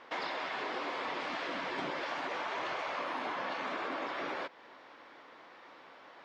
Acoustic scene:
park